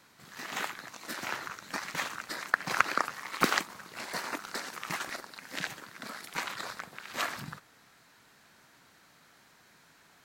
Two people walking on a gravel path.
Recorded at Wallington (National Trust property), near Rothbury, Northumberland, UK, on iPhone as video.